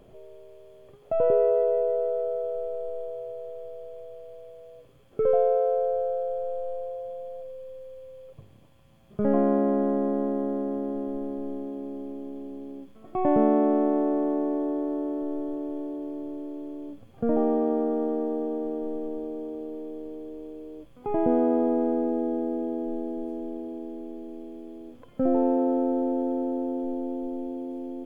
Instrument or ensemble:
electric guitar